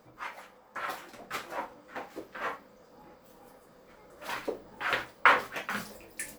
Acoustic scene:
restroom